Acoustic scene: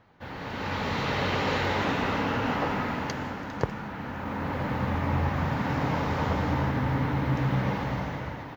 residential area